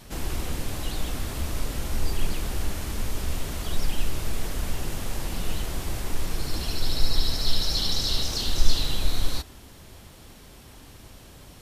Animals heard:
Black-throated Blue Warbler, Ovenbird, Pine Warbler, Red-eyed Vireo